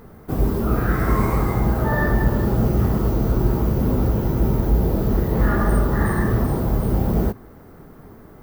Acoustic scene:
elevator